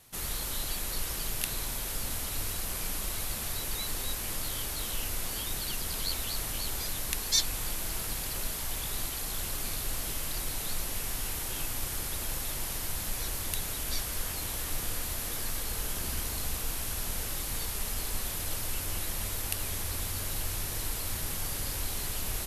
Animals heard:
Eurasian Skylark, Hawaii Amakihi